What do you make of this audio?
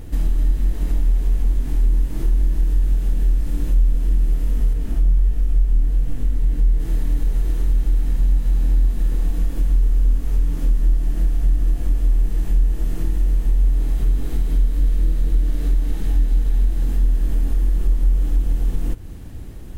Basically, Creepy Ambience Background without the high pitched noises. I thought it was still pretty spooky.
atmosphere, creepy, scary, tense